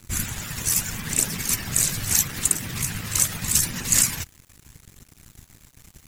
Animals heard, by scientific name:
Chorthippus brunneus